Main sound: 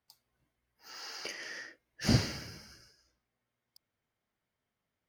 sigh